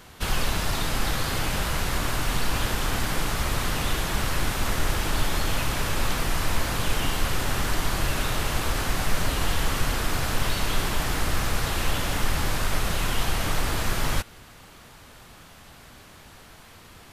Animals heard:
Red-eyed Vireo